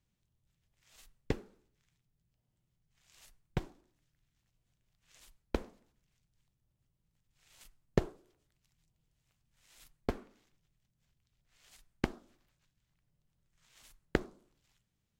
LANDING ON GRASS
This sound I record with Zoom H6. I recorded a landing on the grass